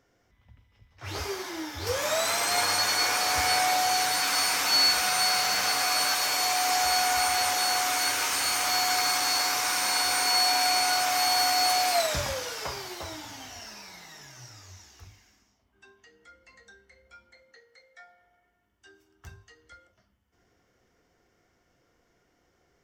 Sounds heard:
phone ringing, vacuum cleaner